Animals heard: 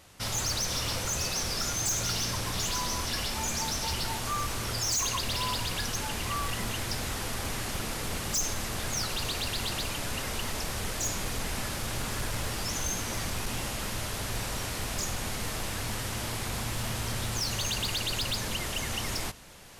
Cabanis's Wren, House Wren, Rufous-and-white Wren, Rufous-capped Warbler